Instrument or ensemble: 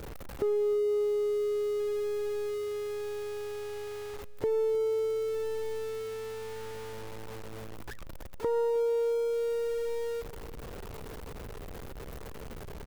electric guitar